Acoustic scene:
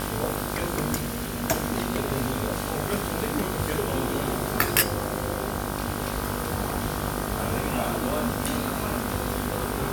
restaurant